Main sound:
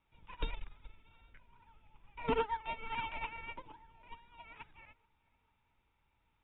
mosquito